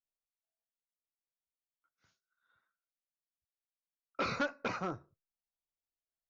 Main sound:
cough